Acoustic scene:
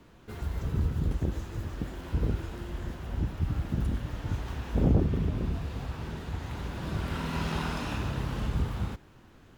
residential area